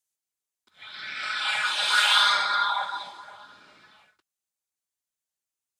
speeder flyby
Made with me blowing into a pvc pipe.